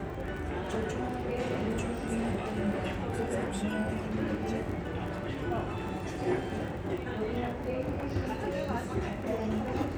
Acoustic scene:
crowded indoor